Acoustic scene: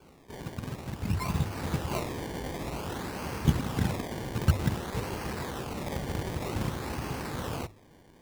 park